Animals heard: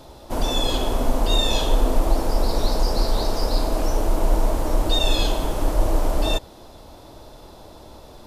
Blue Jay, Common Yellowthroat